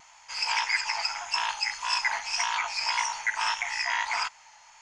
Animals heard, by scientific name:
Dendropsophus minutus, Dendropsophus nanus, Physalaemus nattereri, Pithecopus azureus, Scinax fuscovarius